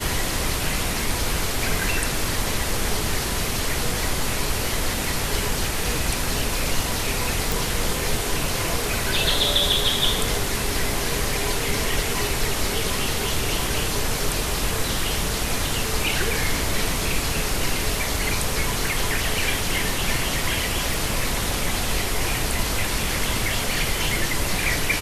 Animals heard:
Yellow-whiskered Greenbul